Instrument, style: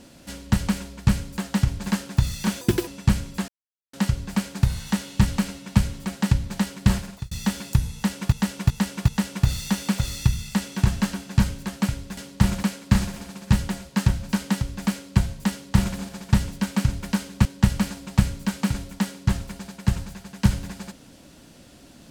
drum kit, jazz